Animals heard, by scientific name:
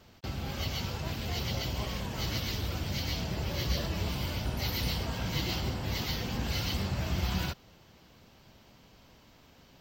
Pterophylla camellifolia